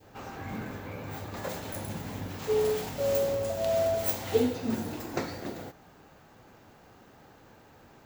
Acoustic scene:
elevator